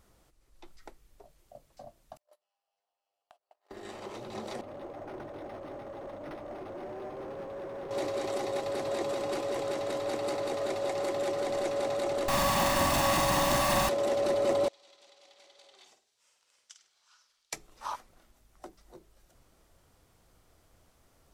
Sewing machine
Recorded and processed in Audacity
Hum, industrial, machine, machinery, mechanical, sewing, thread, whir